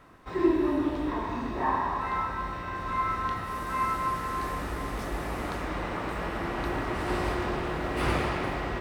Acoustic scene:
subway station